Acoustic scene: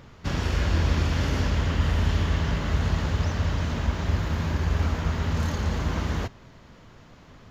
residential area